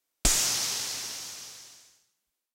EH CRASH DRUM19
electro harmonix crash drum